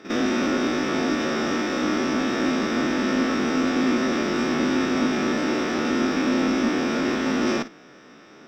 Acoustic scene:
subway